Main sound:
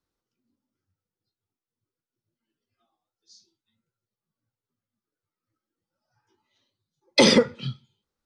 cough